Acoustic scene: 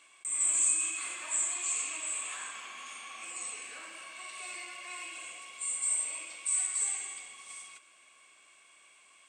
subway station